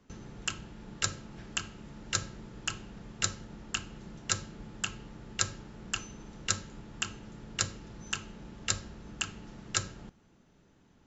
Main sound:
valve